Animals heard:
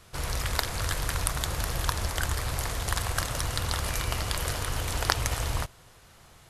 Wood Thrush